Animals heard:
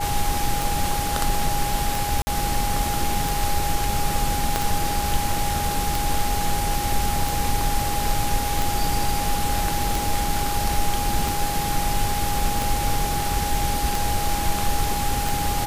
Black-throated Green Warbler